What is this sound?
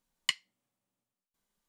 Drumsticks [Lutner 2BN (hickory)] №1.
The samples of these different types of hickory drumsticks was recorded with Reaper and M-Audio FireWire 410 sound card.
All these sounds was made with AKG D5 microphone.
1. Pro Mark L.A. Special DC hickory march drum sticks
2. Pro Mark L.A. Special hickory drum sticks 5 A;
3. Lutner Woodtip hickory drum sticks 7 B;
4. Pro Mark L.A. Special hickory drum sticks 5 B;
5. Lutner hickory drum sticks RockN;
6. Lutner hickory drum sticks 2 BN;
7. Pro Mark L.A. Special hickory drum sticks 5 BN;
8. Pro Mark L.A. Special hickory drum sticks 2BN;
9. Pro Mark L.A. Special hickory drum sticks 2B;
10. Lutner hickory drum sticks 5A.